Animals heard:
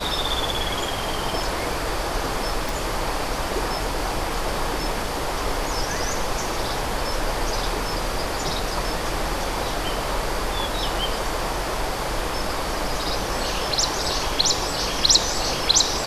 Cabanis's Wren, Streak-headed Woodcreeper